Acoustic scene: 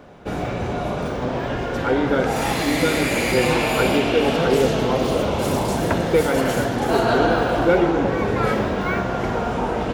crowded indoor